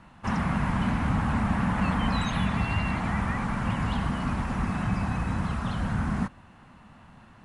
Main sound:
singing